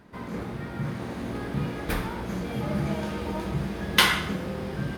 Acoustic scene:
cafe